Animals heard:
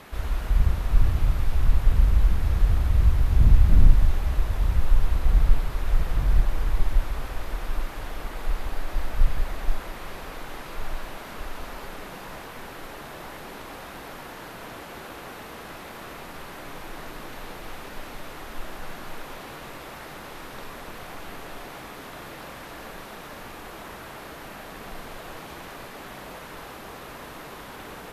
American Pipit